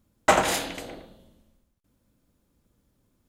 SFX-metal-006
Metal object recorded in a cellar.